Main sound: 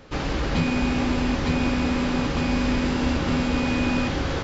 slide rail